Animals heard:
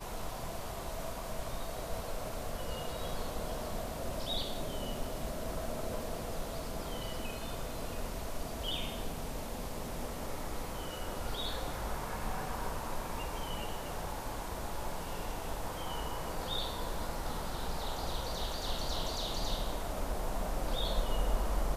Blue-headed Vireo, Common Yellowthroat, Hermit Thrush, Ovenbird